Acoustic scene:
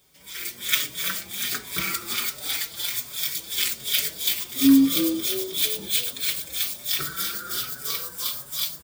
restroom